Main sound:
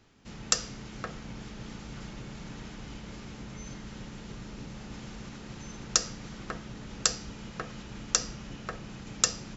valve